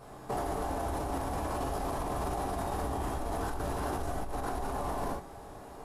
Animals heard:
American Crow